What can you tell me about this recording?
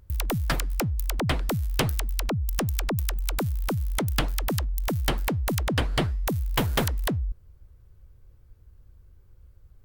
Modular Doepfer Beat
A Beat Made with Modular Synth Doepfer with West Coast Style (FM synthesis, vactrol lopass gate and filter, waveshaping)